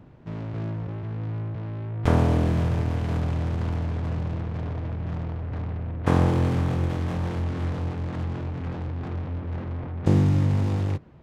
bass loop 8400102 120bpm
bass 120bpm loop